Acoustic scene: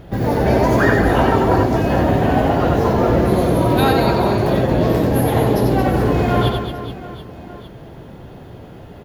crowded indoor